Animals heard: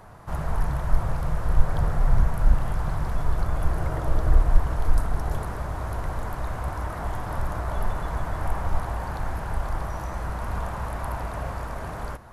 Song Sparrow